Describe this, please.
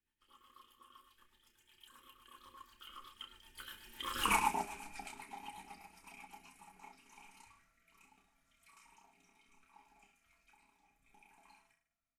water in wc or piss
brook, or, piss, small, water